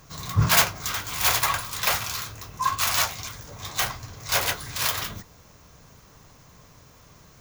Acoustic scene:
elevator